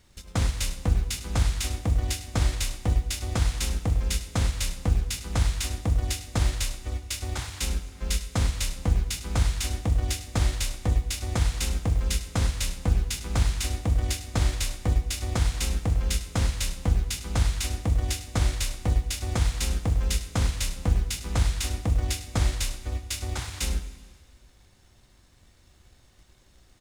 90´s minor chord house tecno loop pattern
Made in FL 11, used Proteus VX with a 909 kit. Simple chord progression, very 90s, Chicago.
loop, chord, techno, house, pattern, minor